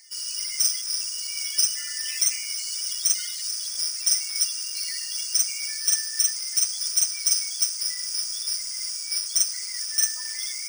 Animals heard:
Dusky-capped Greenlet, Dusky-throated Antshrike, Hauxwell's Thrush, Purple-throated Fruitcrow